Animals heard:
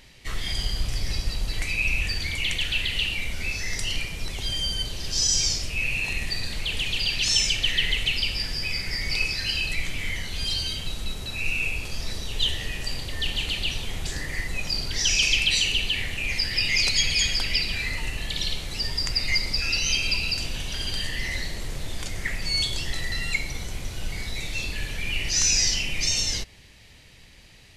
Apapane, Chinese Hwamei, Hawaii Amakihi, Iiwi, Omao, Red-billed Leiothrix, Warbling White-eye